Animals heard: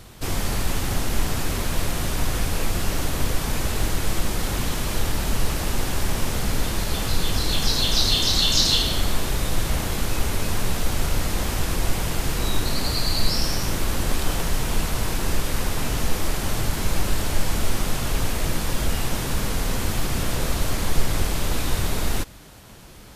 Black-throated Blue Warbler, Ovenbird